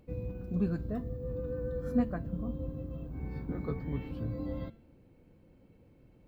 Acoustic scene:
car